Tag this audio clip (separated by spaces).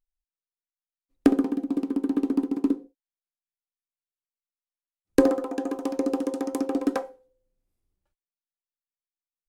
groove latin percussion